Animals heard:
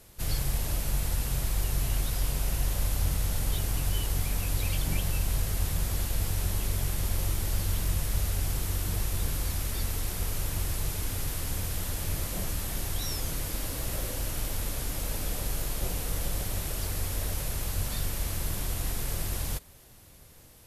Hawaiian Hawk, Red-billed Leiothrix